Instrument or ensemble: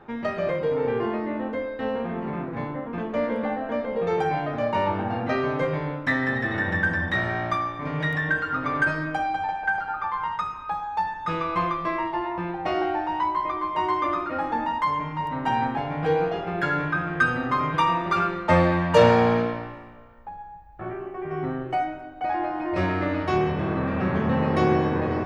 solo piano